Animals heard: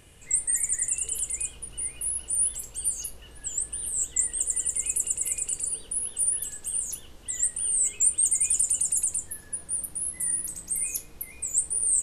Yellow-backed Oriole, unidentified bird